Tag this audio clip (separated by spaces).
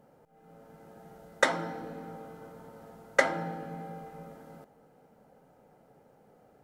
metal sustain